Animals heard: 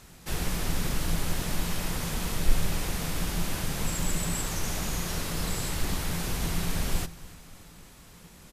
Golden-crowned Kinglet, Red-breasted Nuthatch